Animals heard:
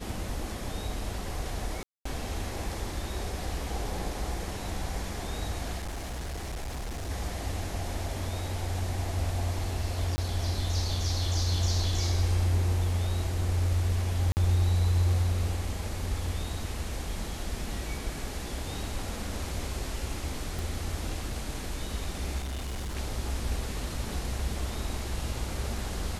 Eastern Wood-Pewee, Ovenbird, Wood Thrush